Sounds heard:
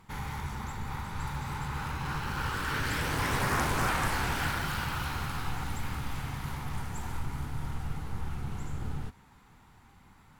bicycle, vehicle